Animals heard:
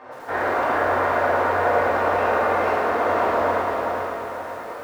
American Crow, Mallard